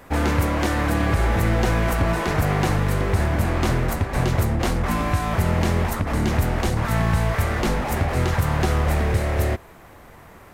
Fresh from my Zoom R8 to you. Hard Rock Loop 120 BPM key of E.